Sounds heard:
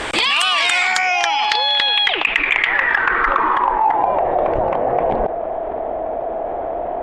cheering, clapping, human group actions, hands